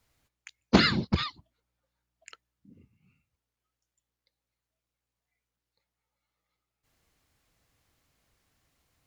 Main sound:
cough